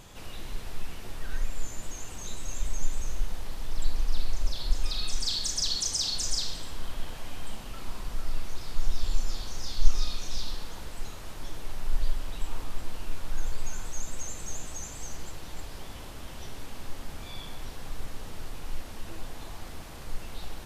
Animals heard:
American Robin, Black-and-white Warbler, Blue Jay, Brown Creeper, Ovenbird